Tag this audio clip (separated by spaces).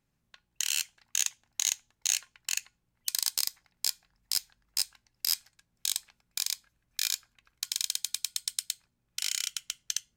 clicks dial dial-turning plastic squeeky-knob toy winding